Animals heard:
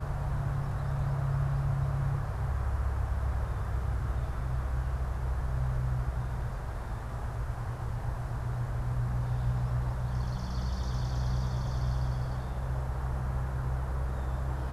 Swamp Sparrow